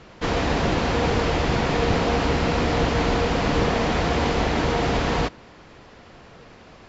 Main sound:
fan